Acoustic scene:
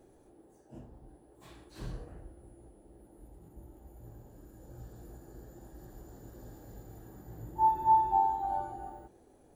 elevator